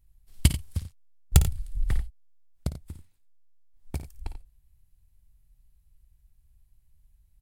impact the log on the ground